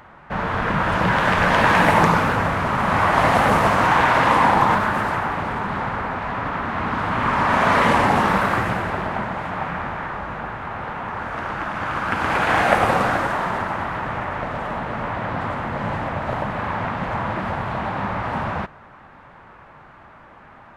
Up-close recording of a highway in Ventura, California.